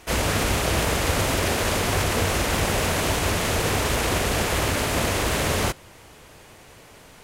Sluice of the "Canal du Midi" ORTF
A close up, quite agressive sound of a sluice flowing at maximum. Recorded at the Canal du Midi, Moissac, France, with a Nagra LB and 2 BeyerDynamic MC930 (ORTF).
field-recording, waterfall, flow, MC930, nature, Nagra, close-up, river, stream, water, LB